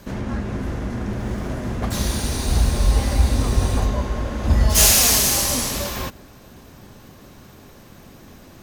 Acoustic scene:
subway